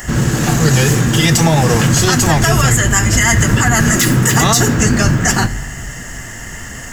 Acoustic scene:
car